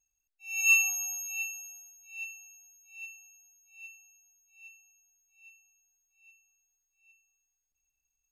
A fairly simple faded note.